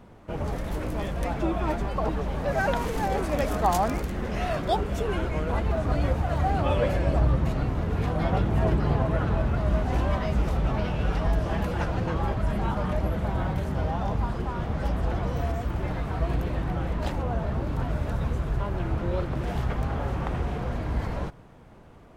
Chinese Crowd
st, traffic, bloor, sidewalk, toronto